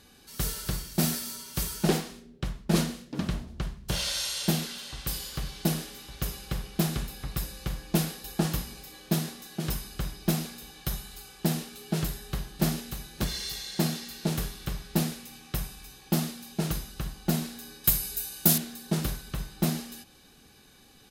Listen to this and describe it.
Rock drum beats, various
Some drum beats I played on my Tama Superstar Hyperdrive kit. Tama Starphonic snare drum + Mapex Fastback 12" snare drum.
Some rock, some pop, some hip hop.
beat, drum-loop, drums, hip-hop, improvised, looped, rock, Tama